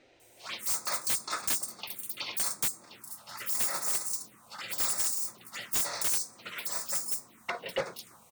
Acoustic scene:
kitchen